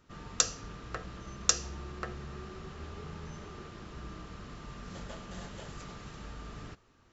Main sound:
valve